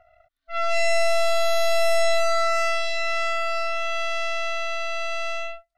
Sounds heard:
wind instrument and woodwind instrument, musical instrument, music